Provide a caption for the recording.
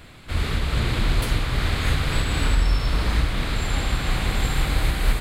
Euston - Bus Terminal
soundscape, atmosphere